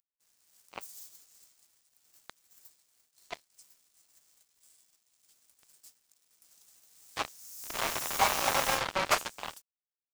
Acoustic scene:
subway